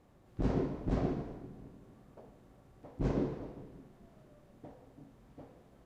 distant firework boom 4
This last one was (obviously) recorded on the 4th of July.
4-july, 4th-of-july, bang, battle, bomb, boom, bullet, explosion, fire-crackers, firecrackers, firework, fire-works, fireworks, fourth-of-july, gun, gunshot, july, july-4, loud-bang, loud-boom, missile, rocket, rockets, war